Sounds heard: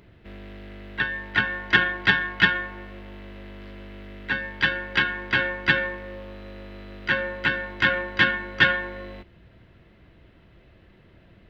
electric guitar, guitar, plucked string instrument, musical instrument, music